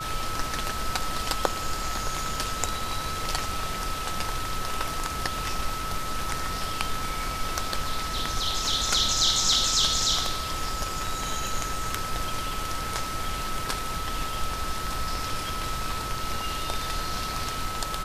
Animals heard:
Golden-crowned Kinglet, Hermit Thrush, Ovenbird